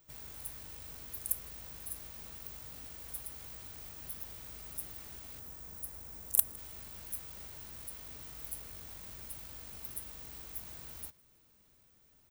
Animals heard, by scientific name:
Parasteropleurus martorellii